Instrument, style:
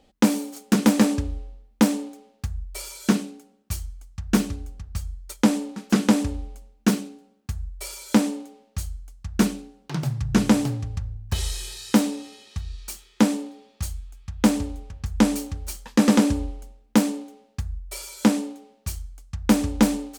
drum kit, funk